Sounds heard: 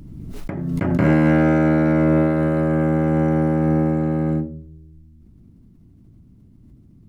bowed string instrument, musical instrument, music